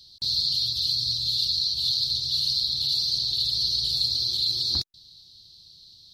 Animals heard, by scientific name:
Cyclochila australasiae